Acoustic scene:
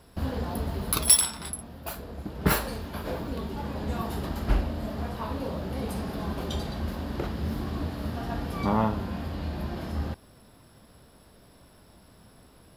restaurant